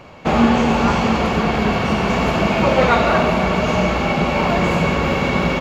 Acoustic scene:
subway station